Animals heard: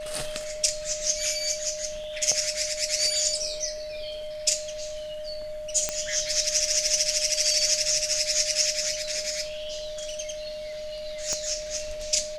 Apapane, Iiwi, Omao, Red-billed Leiothrix, Warbling White-eye